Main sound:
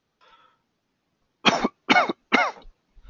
cough